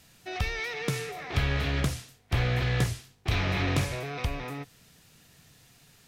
Angus Lejeune Theme
A simple theme in a AC DC style. Made with Ableton live 9, guitar Rig and a Roland R8 Drum machine.